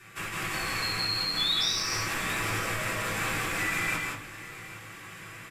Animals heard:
Black-throated Green Warbler, Hermit Thrush, Mourning Dove